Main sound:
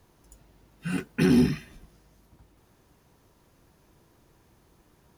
throat clearing